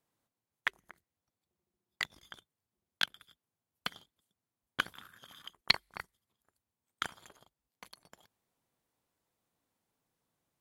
stones falling MORPHAGENE
Small stones being dropped on each other.
ambient, morphagene